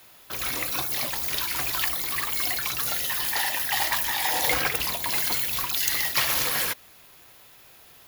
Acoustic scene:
kitchen